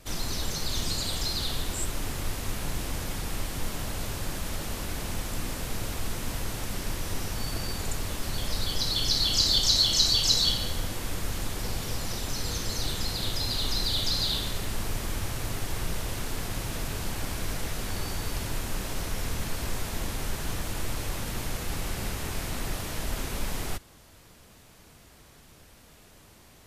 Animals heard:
Black-throated Green Warbler, Blackburnian Warbler, Ovenbird